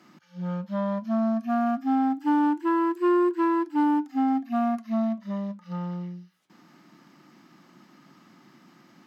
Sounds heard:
wind instrument and woodwind instrument, musical instrument, music